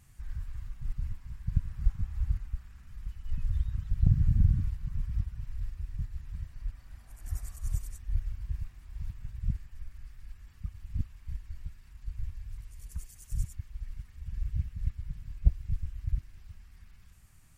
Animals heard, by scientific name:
Pseudochorthippus parallelus